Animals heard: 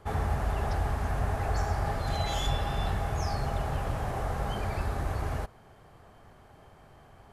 Black-capped Chickadee, Common Grackle, Gray Catbird, Red-winged Blackbird